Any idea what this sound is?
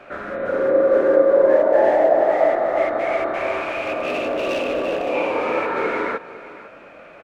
A sort of low-pitch breathing-like sound of some big thing lurking in the deep, useful for background ambient on some kind of scary place.
All components of this were made from mixing various effects together in FL Studio.
ambient, breath, dark, deep, horror